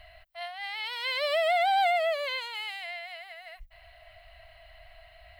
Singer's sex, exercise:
female, scales